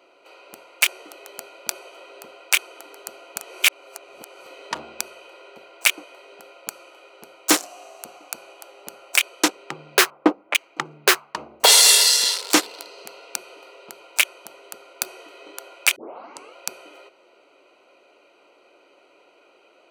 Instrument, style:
drum kit, blues